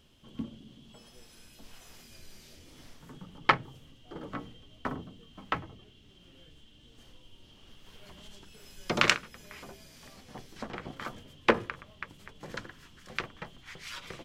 While selecting beams of wood in a timber shop the sound of wood beams stumbling against each other was recorded with a zoom H2 recorder.